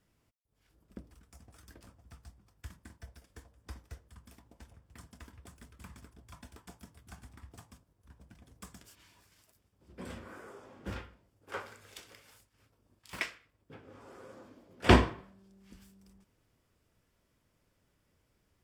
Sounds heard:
keyboard typing, wardrobe drawer open close